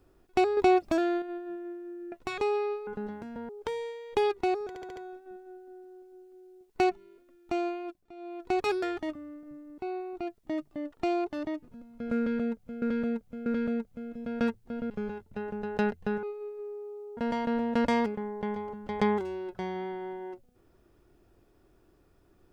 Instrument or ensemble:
acoustic guitar